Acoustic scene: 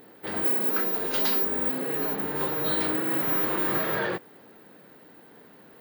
bus